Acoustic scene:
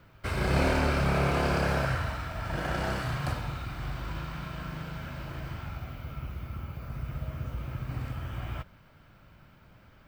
residential area